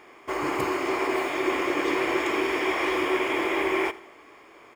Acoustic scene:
car